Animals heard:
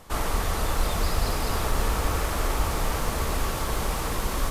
Yellow-rumped Warbler